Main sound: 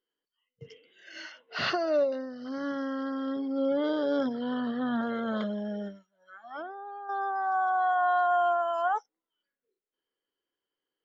sigh